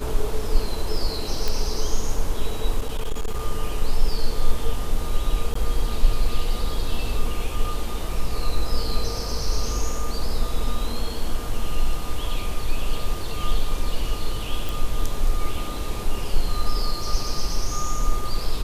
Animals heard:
Black-capped Chickadee, Black-throated Blue Warbler, Brown Creeper, Eastern Wood pewee, Ovenbird, Pine Warbler, Scarlet Tanager